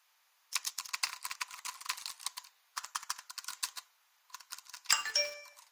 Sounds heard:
keyboard typing, phone ringing